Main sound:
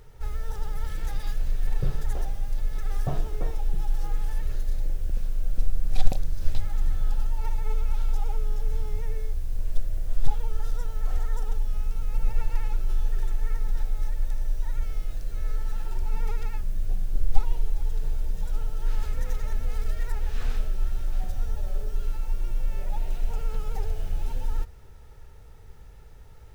mosquito